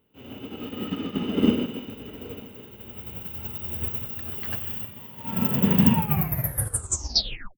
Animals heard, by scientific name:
Diceroprocta grossa